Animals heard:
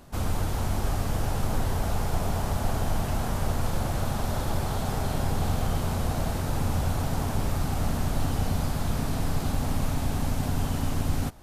Ovenbird